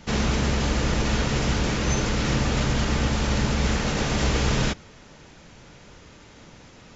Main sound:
fan